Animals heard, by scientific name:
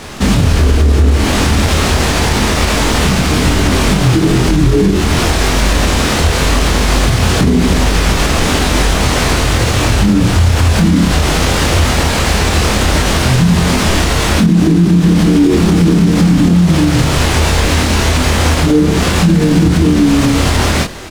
Stenobothrus stigmaticus